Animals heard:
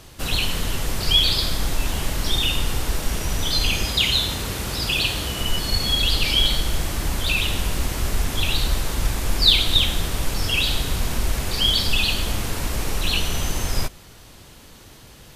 Black-throated Green Warbler, Blue-headed Vireo, Hermit Thrush, Red-eyed Vireo